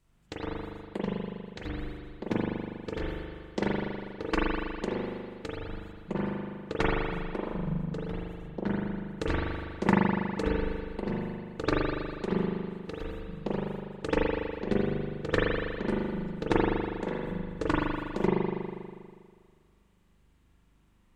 Walking with slipper on the wooden ground. Recorded with a Blue Yeti.
walk, slipper, walking, floor